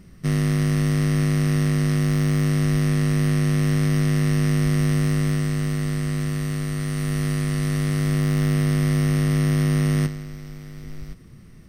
Electric buzz sound, recorded with a Zoom H1.
buzz, Electric, noise, hum, electronic, interference